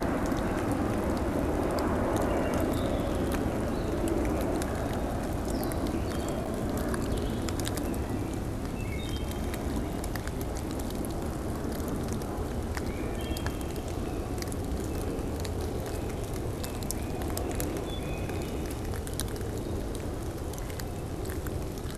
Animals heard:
Blue-headed Vireo, Wood Thrush